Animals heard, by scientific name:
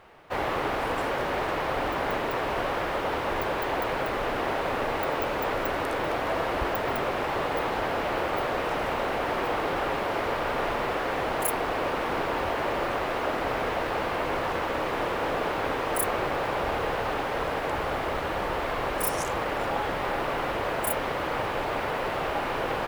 Pholidoptera griseoaptera